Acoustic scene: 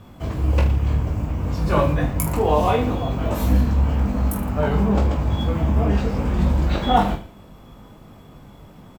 street